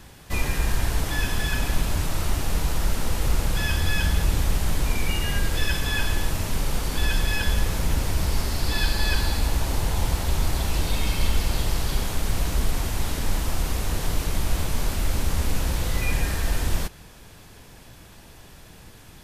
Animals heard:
Blue Jay, Ovenbird, Pine Warbler, Wood Thrush